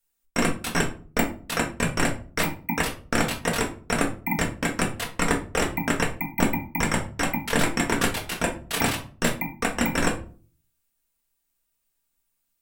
computer science polyrythm-66
Polyrhythmic performance with filtered noise in puredata.
filter, noise, polyrhythm, puredata, sample